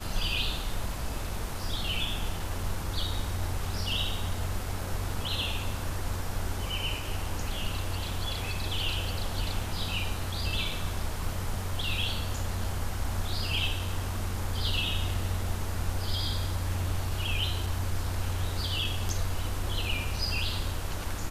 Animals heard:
Ovenbird, Red-eyed Vireo, Scarlet Tanager